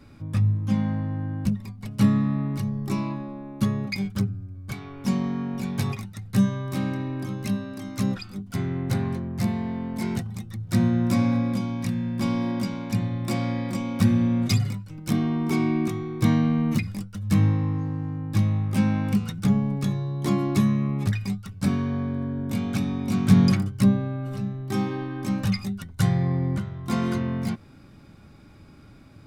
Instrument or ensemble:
acoustic guitar